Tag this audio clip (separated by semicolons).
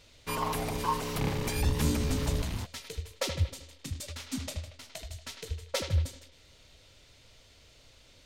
ambeint; soundscape; experimental